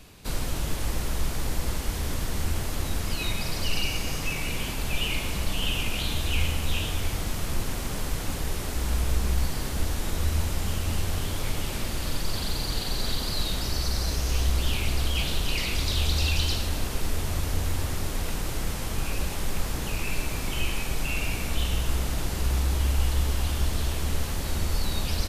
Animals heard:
American Robin, Black-throated Blue Warbler, Black-throated Green Warbler, Ovenbird, Pine Warbler, Scarlet Tanager